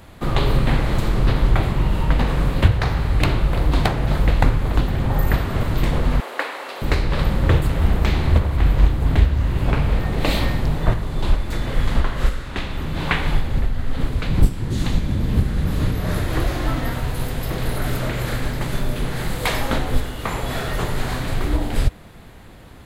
Russell Square - Climbing 175 steps to ground level of underground station
ambiance, ambience, binaural, field-recording, london, station, underground